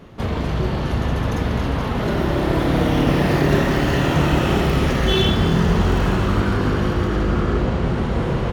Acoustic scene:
residential area